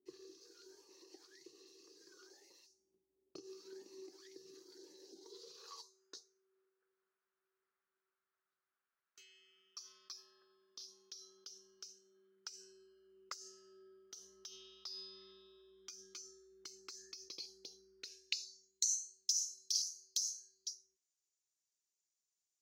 using a fork to scrape a big metal bowl with my phone in it
field-recording, sample, hit, experimental, metallic, weird, sound-effect, percussion, bowl, metal, fx, scraping, concrete, found-sound, scrape